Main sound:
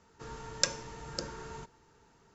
valve